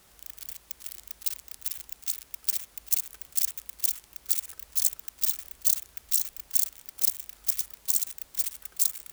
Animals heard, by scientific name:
Stauroderus scalaris